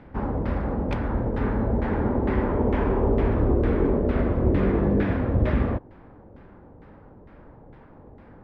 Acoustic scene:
street